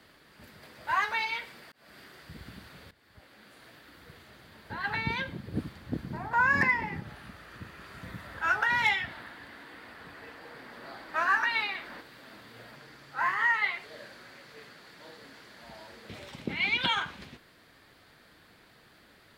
I used a recording app on my Samsung Galaxy 3 phone to capture a caged parrot talking to itself, outside of a local restaurant. Unfortunately there was also a couple talking - but the parrot is loud and distinctive. A little wind noise. Cleaned up in Audacity. And I have no idea what the parrot was saying!